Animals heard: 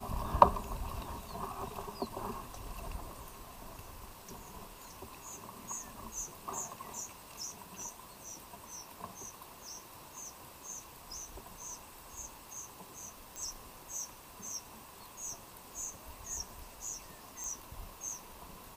White-eyed Slaty-Flycatcher